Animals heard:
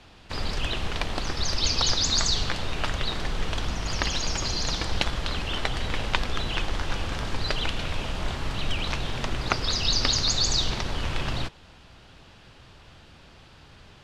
Chestnut-sided Warbler, Red-eyed Vireo